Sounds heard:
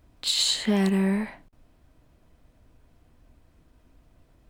female speech and woman speaking, speech, human voice